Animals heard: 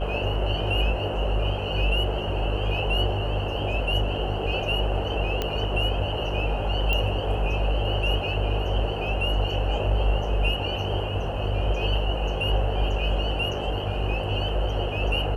Swamp Sparrow